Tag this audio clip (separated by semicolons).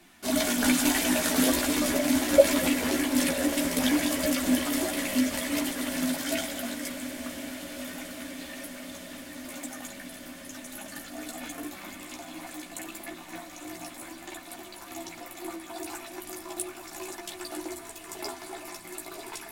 refilling; flushing; toilet-refilling; water; flush; drone; out-of-this-world; toilet; alien; bathroom; sci-fi